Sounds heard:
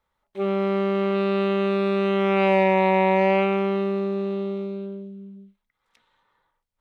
wind instrument and woodwind instrument, musical instrument, music